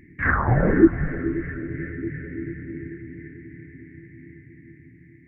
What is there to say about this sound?
there is a long tune what i made it with absynth synthesiser and i cut it to detached sounds